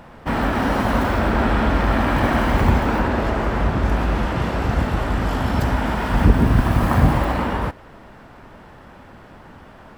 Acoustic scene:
street